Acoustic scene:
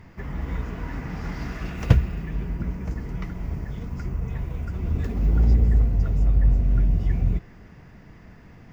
car